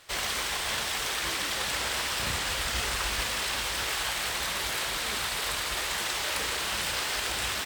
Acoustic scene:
park